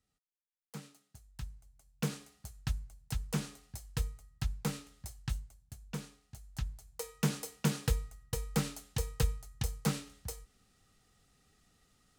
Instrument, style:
drum kit, rock